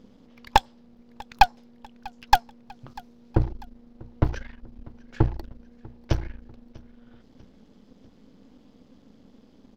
goat hooves crossing a bridge.
Goats, Stories, Three-Billy-Goats-Gruff